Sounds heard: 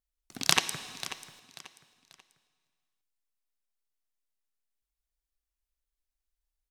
crushing